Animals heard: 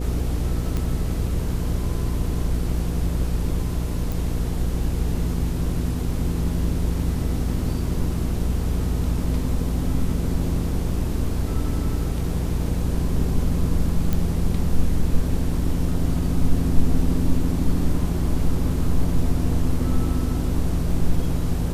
Black-throated Green Warbler